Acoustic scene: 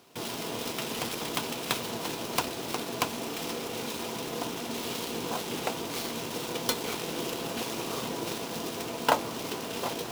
kitchen